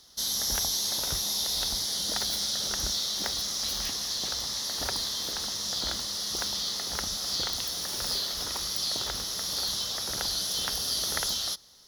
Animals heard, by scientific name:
Neotibicen winnemanna